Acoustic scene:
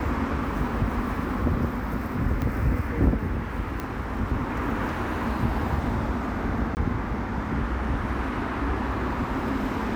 street